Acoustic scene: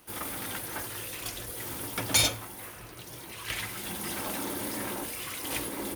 kitchen